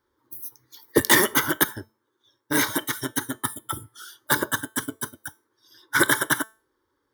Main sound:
cough